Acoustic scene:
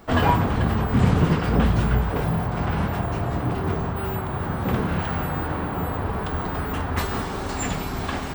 bus